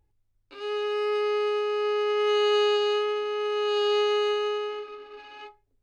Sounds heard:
bowed string instrument, musical instrument, music